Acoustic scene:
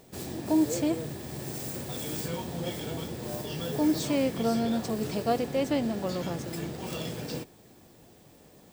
crowded indoor